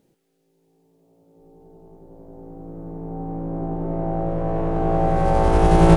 Starting with some real sounds (namely electric guitar), some odd choices of processing, and ultimately some reverse blending, I was aiming for just something to throw out there for a Dare (Continuum-5). But it might be useful for something, for someone, somewhere, sometime.